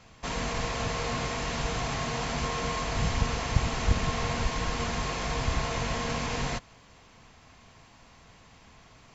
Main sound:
fan